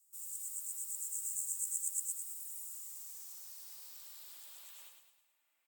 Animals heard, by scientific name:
Poecilimon chopardi